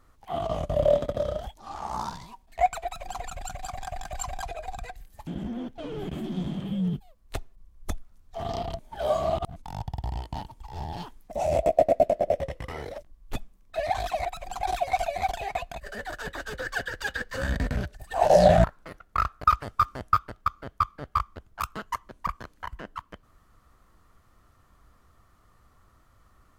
You can make some really funny sounds when doing the dishes! This is a collage of sound snippets of all types and sorts. I decided to create one big file instead of dozens of little ones, so you have to slice it up to pick the right one for your purpose. Ideal for cartoons or funny situations. I apologize for the breathing you hear now and then, I had a cold.